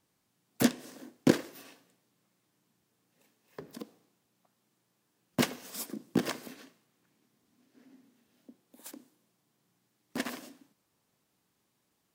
Tupperware with cereal, handling, open lid
opening and closing the lid of a large piece of plastic tupperware
cereal, cooking, handling, kitchen, lid, open, plastic, pop, top, tupperware